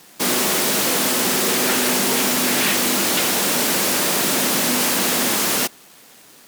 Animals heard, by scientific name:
Chorthippus eisentrauti